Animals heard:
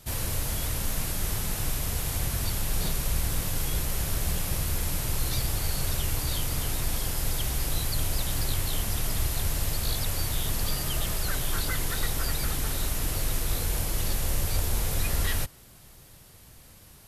Erckel's Francolin, Eurasian Skylark